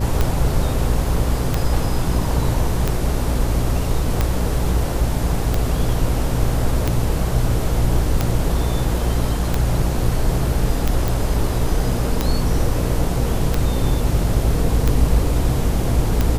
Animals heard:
Black-capped Chickadee, Black-throated Green Warbler